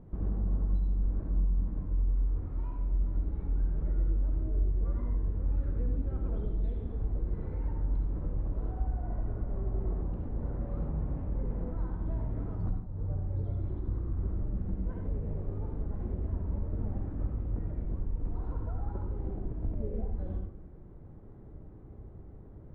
Highbury and Islington - Playground + Birds